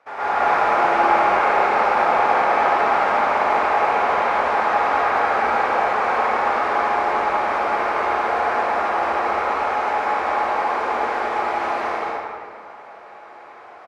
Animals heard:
American Crow